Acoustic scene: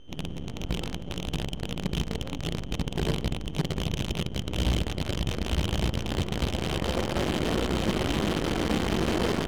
subway